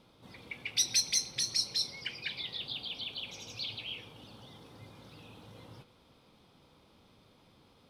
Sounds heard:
bird vocalization and bird call and bird song, bird, wild animals, animal